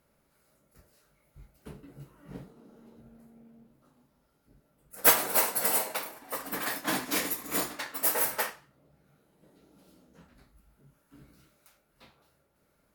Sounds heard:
cutlery dishes, footsteps, wardrobe drawer open close